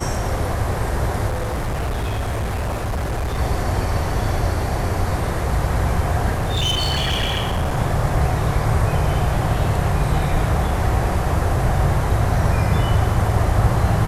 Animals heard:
American Robin, Wood Thrush